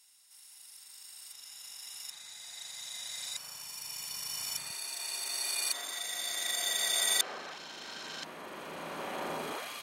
03 barreau bunker space echo reverse
strange sound design. Second step of processing of the bunker bar sample in Ableton. reversed the previous sample and maybe (but I don't think so) added some effects.